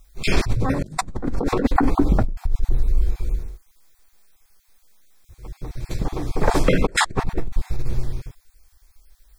Fridge Door Open, Close
A refrigerator door opening and closing. Recorded with a Fostex FR-2 LE.
close, door, fridge, open, refrigerator